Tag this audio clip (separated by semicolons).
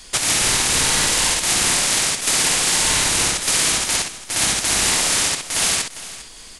atmosphere; dry; fx; hollow; insects; minimal; minimalistic; noise; raw; sfx; silence